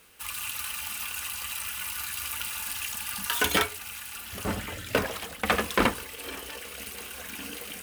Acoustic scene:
kitchen